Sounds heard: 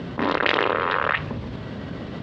fart